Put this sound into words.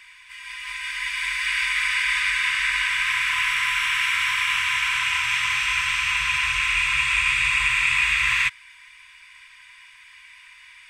Scary Ambience
An ambience made from sounds of me typing which had reverb added and then were paulstretched. The end result sounds like something straight out of SCP Containment Breach.
nightmare, spooky